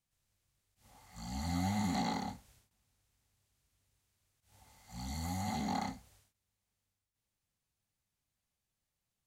a man who snores so the whole house shakes